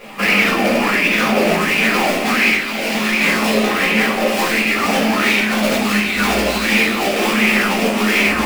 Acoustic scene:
park